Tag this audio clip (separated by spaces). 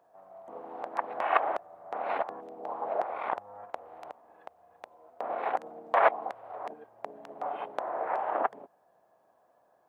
abstract broken digital electric freaky futuristic glitch machine mechanical noise sound-design strange